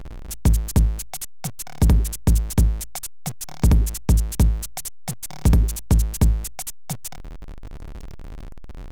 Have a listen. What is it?
132 BPM element for making yer own head-bopping tune.
electronic, funky, rhythmic, techno